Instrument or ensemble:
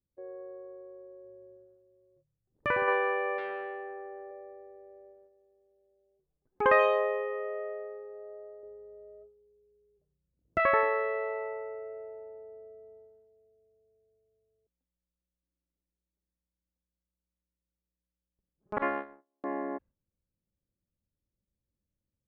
electric guitar